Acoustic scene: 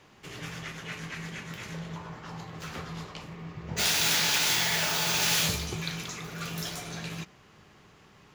restroom